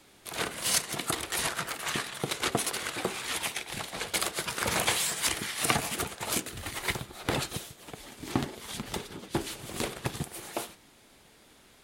Unpack the gift box
karton, box, packet, geschenk, wrap, cardboard, gift, pappe, rustle, wrapping-paper, carton, case, papier, open, paper, unpack